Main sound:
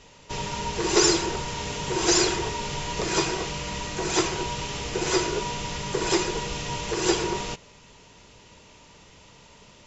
slide rail